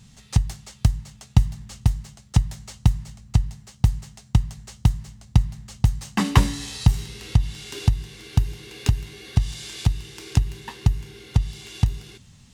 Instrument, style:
drum kit, rock